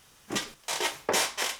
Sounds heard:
squeak